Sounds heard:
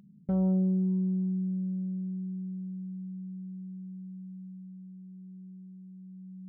bass guitar, guitar, plucked string instrument, musical instrument, music